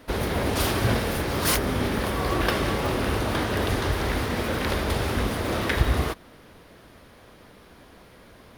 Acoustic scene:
subway station